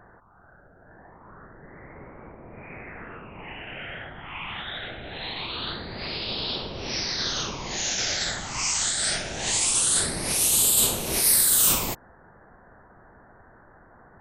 Noise Rising 02
A noise rising.
Ambiance, Ambience, Ambient, AmbientPsychedelic, FX, Noise, Processed, Rising, Sci-fi, Trance